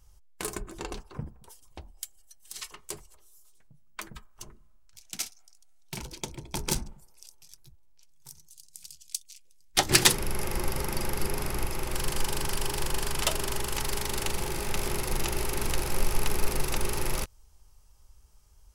Projectionist and his Analog Movie Projector
analog, cinema, cinematography, effect, fx, movie-projector, projectionist, sfx, sound-design, sound-effect